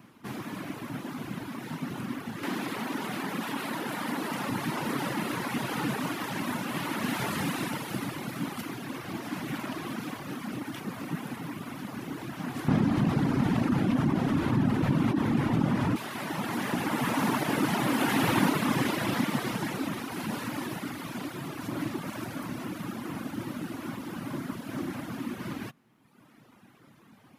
4meter from seashore
h4n X/Y
sea, wind